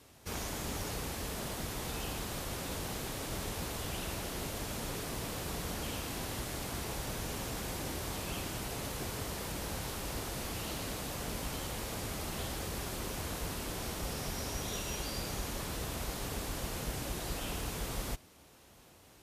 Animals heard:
Black-throated Green Warbler, Northern Parula, Red-eyed Vireo